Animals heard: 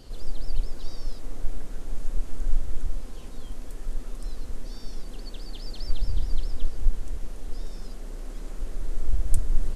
Hawaii Amakihi